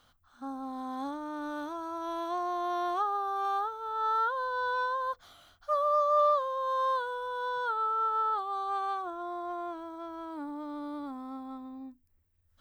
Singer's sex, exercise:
female, scales